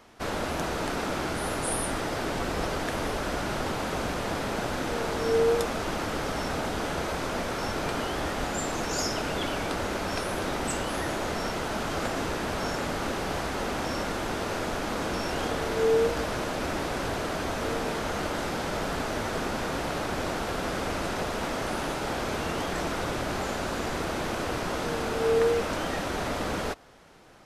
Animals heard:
Buff-throated Saltator, White-eared Ground-Sparrow